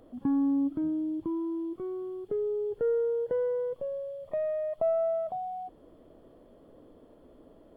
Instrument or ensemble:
electric guitar